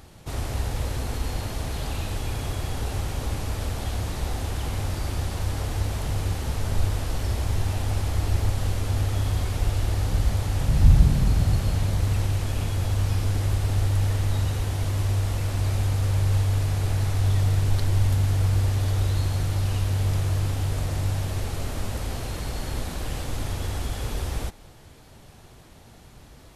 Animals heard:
Eastern Wood-Pewee, Song Sparrow